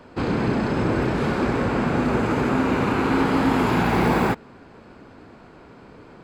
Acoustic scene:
street